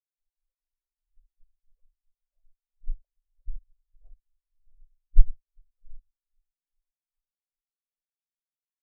foley walking whitegravel side
walking on white gravel, recorded from left side of person
foley, side-on